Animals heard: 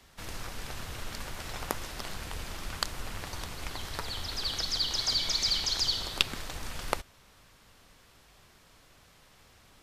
Ovenbird, Pileated Woodpecker